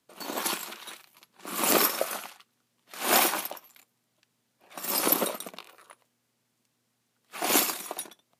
Glass-Plate Crunching
A plate broke in the house so to avoid trouble we taped it up inside a box...course once it rattled a bit I couldn't help myself.
Recorded on an iPhone 6.